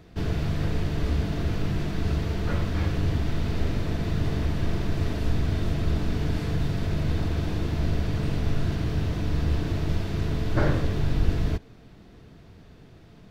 silent street ambience handling noises
ambience, street